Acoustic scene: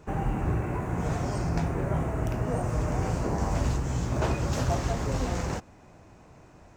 subway